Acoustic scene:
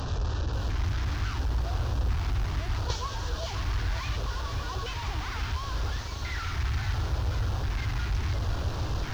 park